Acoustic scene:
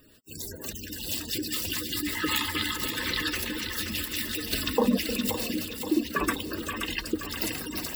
kitchen